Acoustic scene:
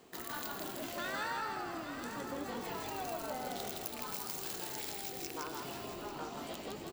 cafe